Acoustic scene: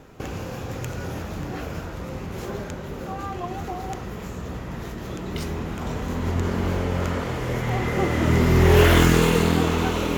residential area